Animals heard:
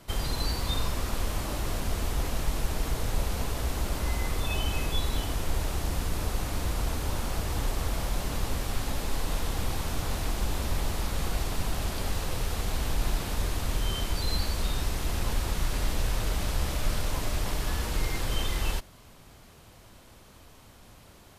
Hermit Thrush